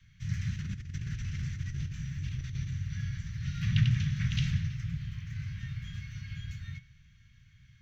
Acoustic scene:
bus